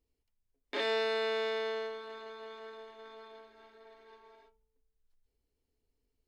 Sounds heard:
bowed string instrument, musical instrument, music